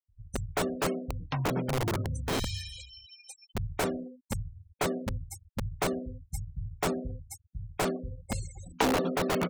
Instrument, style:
drum kit, rock